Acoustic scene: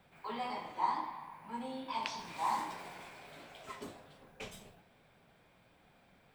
elevator